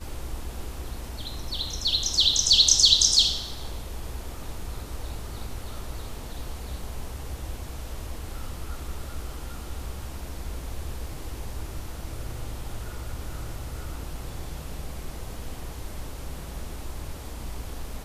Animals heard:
American Crow, Ovenbird